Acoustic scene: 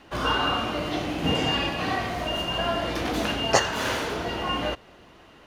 restaurant